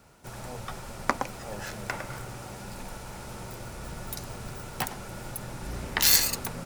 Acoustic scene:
restaurant